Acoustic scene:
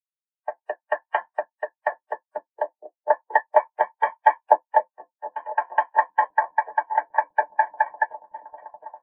kitchen